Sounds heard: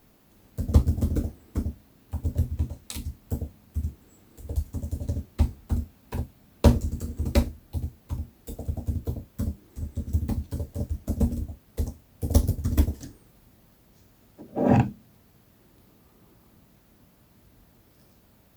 cutlery dishes, keyboard typing